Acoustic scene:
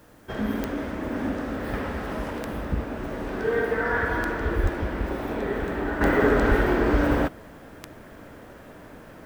subway station